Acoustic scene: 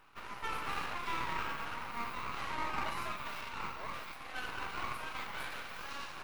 crowded indoor